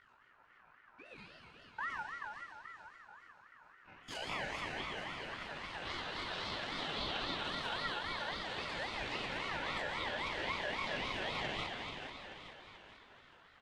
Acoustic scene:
restroom